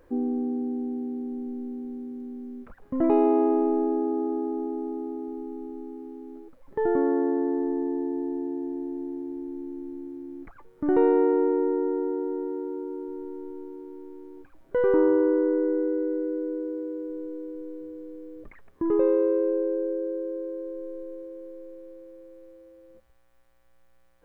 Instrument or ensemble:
electric guitar